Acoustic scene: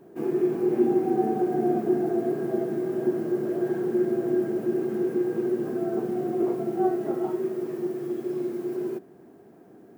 subway